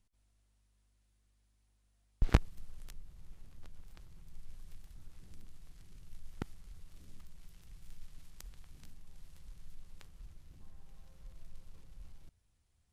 Record needle (stylus) lands on the record (LP). A few seconds of rumbles and clicks at the start of a record. Mono.